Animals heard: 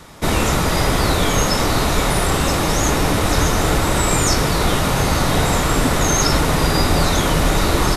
Rufous-collared Sparrow